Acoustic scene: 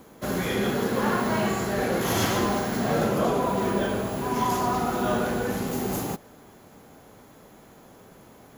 cafe